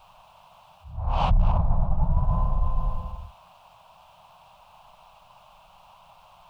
Cinematic Woosh SFX-012
Cinematic Woosh effect,is perfect for cinematic uses,video games.
Effects recorded from the field.
Recording gear-Zoom h6 and Microphone - RØDE NTG5
REAPER DAW - audio processing
sound, riser, indent, swoosh, implosion, stinger, industrial, movement, trailer, effect, video, thud, boom, cinematic, sub, reveal, metal, deep, whoosh, transition, epic, hit, game, bass, gameplay, sweep, tension, explosion, impact, logo